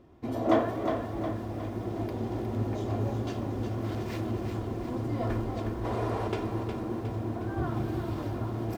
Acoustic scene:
crowded indoor